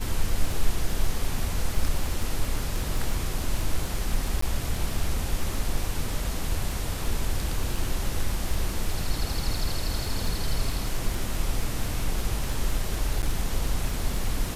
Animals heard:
Dark-eyed Junco